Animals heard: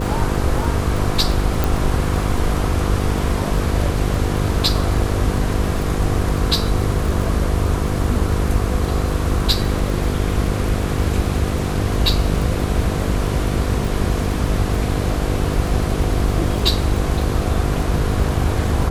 Red-winged Blackbird